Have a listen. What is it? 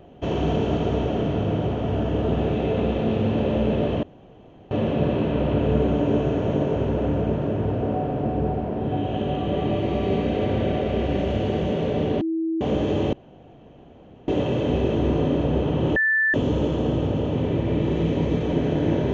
hell's choir (sfx)
abstract sound-design with lots of effects used.
abstract, effect, effects, fx, massive, multilayer, pad, strange